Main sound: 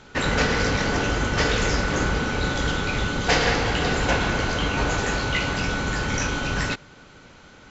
pump